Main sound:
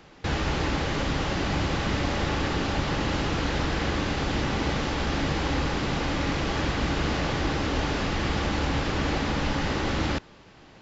fan